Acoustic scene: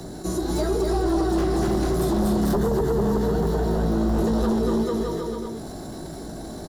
restaurant